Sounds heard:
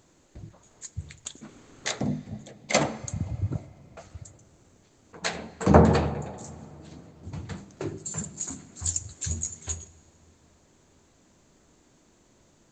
door open close, footsteps, keychain